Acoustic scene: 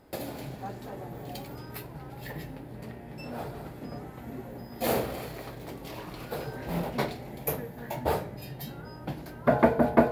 cafe